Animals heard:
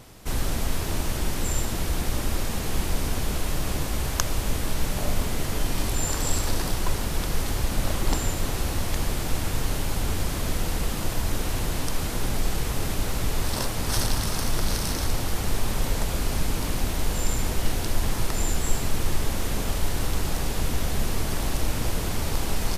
Brown Creeper